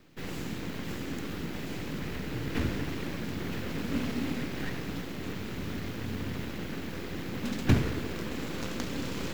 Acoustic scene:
residential area